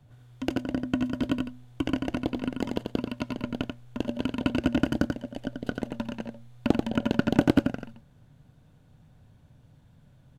Quiet tapping on a small wooden and hide drum
tap, drops, dripping, percussion, drum, raindrops, rain